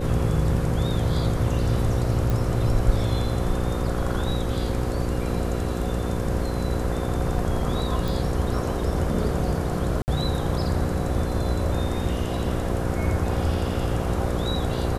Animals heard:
American Goldfinch, Common Grackle, Eastern Phoebe, Red-winged Blackbird